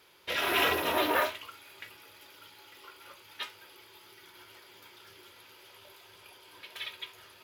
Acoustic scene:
restroom